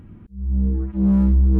MS - Neuro 009
my own bass samples!
neuro, bass, dubstep, dnb, bassline